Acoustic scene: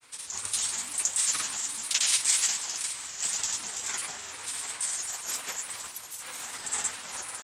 restroom